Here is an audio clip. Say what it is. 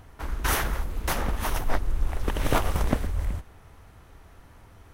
A recording of my footsteps in fresh snow, complete with the subtle crunching sound. Finishes with footsteps on cracking thin ice.